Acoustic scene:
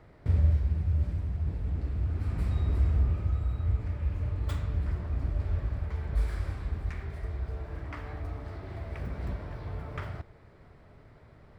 subway station